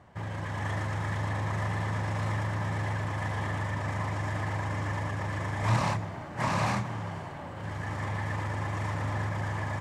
silnik czołgu / tank engine
army, difficult, effect, engine, field-recording, fx, machine, ride, sfx, sound, soundeffect, special, tank, terrain, trip